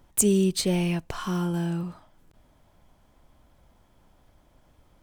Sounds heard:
female speech and woman speaking, speech, human voice